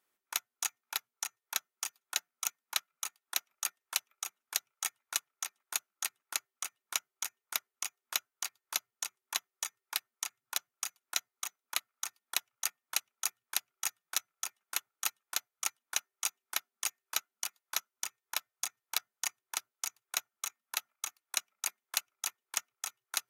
delphis CLOCK FX LOOP 4
clock record in a plastic box
bpm100, clock, delphis, fx, loop, tick, ticking, time